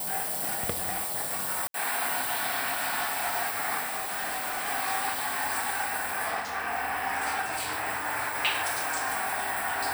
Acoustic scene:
restroom